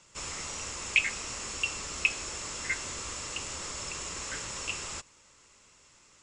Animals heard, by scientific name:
Boana bischoffi, Sphaenorhynchus surdus